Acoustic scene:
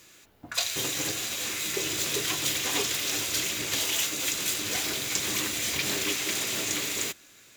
kitchen